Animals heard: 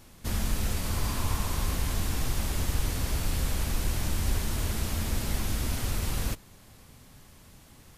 Black-throated Green Warbler, Hairy Woodpecker